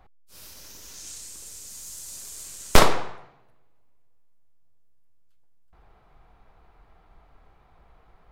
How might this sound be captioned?
Fuse and small Explosion
A fuse with a small explosion done with some gunpowder.
Bang, Bomb, fireworks, Explosion, Gunshot, gunpowder